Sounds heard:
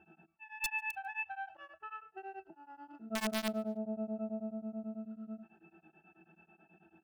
wind instrument and woodwind instrument, musical instrument, music